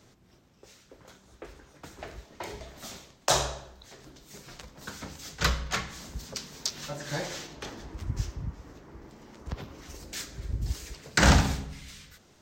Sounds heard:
door open close, footsteps, light switch